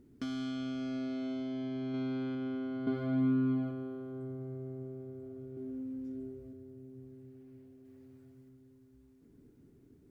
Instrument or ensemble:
harpsichord